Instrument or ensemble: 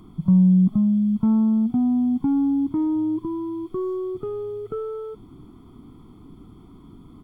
electric guitar